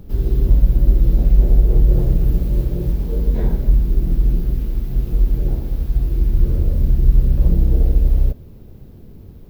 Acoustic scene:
elevator